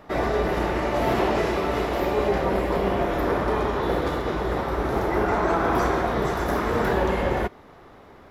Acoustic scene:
subway station